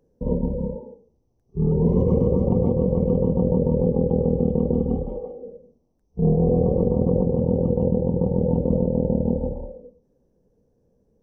Underwater Dragon-like Monster Growl
This is my homemade leviathan sound.
:D